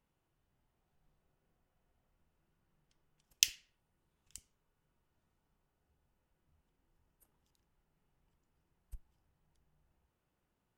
Clicks of the cigarette lighter. Also quiet sound of gas without ignition.
click, noise